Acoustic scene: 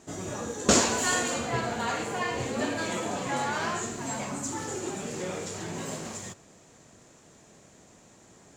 cafe